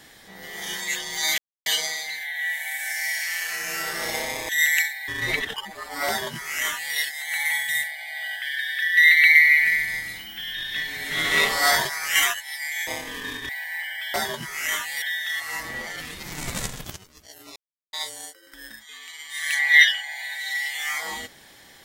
Hells Bells - 04
Bells echoing in the dark recesses of a sticky ear cavern.
ambient, grain, hells, granular, bells, dissonant, discordant, chimes, dark, distorted